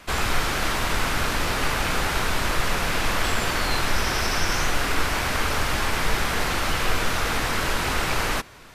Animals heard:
Black-throated Blue Warbler